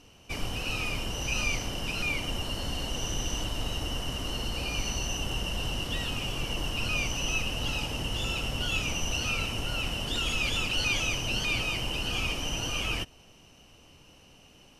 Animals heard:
Brown Jay